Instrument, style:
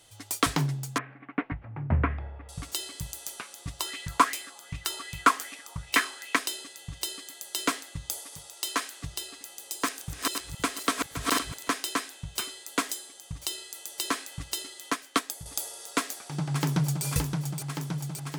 drum kit, latin